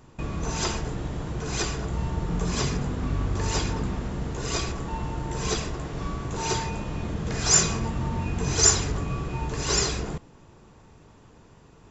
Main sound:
slide rail